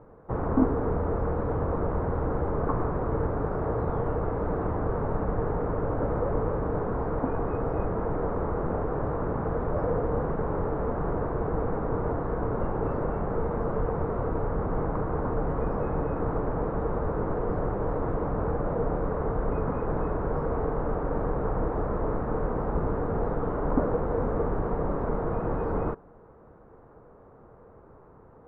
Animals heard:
Green Jay, Steely-vented Hummingbird